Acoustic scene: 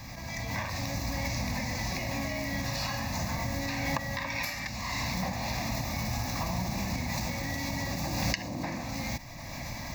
restaurant